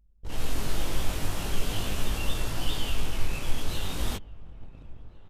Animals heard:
American Robin, Red-eyed Vireo